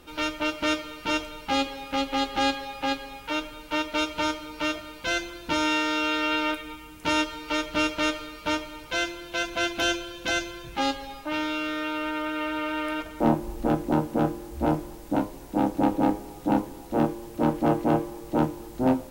This was just a little test sound, recorded with a the t-bone from my keyboard.
It shall sound like:
The King appears!
Recorded with a the t-bone SC440 USB.
Editet with Audiacity.